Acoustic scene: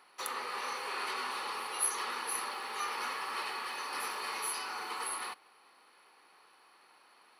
subway